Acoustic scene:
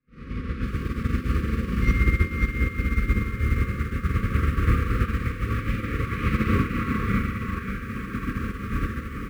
street